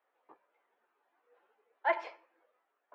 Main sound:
sneeze